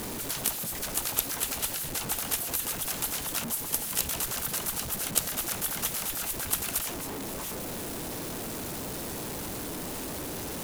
mySound Piramide Pol
Sound from objects that are beloved to the participant pupils at the Piramide school, Ghent. The source of the sounds has to be guessed.
waving-papers, mySound-Pol, BE-Piramide